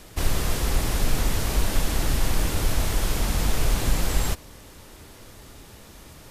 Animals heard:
Golden-crowned Kinglet